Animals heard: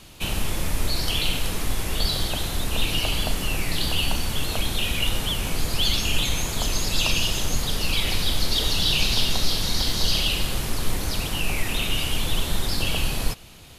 Black-and-white Warbler, Black-throated Blue Warbler, Ovenbird, Red-eyed Vireo, Scarlet Tanager, Veery, Yellow-bellied Sapsucker